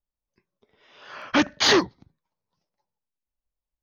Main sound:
sneeze